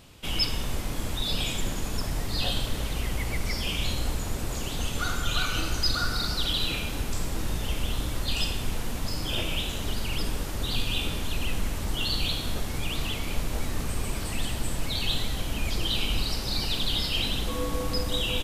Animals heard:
American Crow, Black-and-white Warbler, Hairy Woodpecker, Mourning Warbler, Red-eyed Vireo, Rose-breasted Grosbeak, Tufted Titmouse